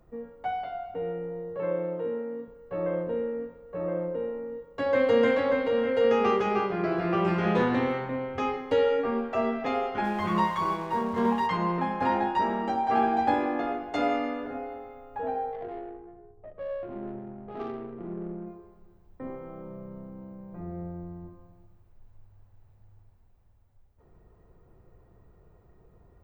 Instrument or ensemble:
solo piano